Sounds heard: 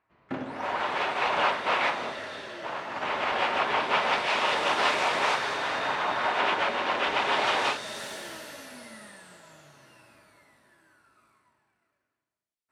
domestic sounds and home sounds